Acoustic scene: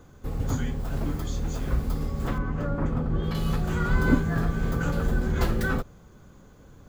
bus